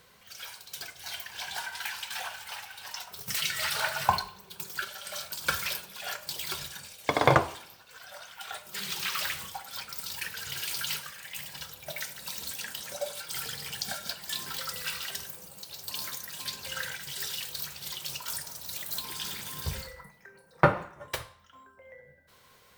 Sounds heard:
cutlery dishes, phone ringing, running water